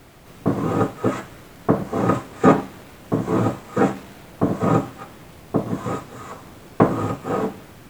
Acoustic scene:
kitchen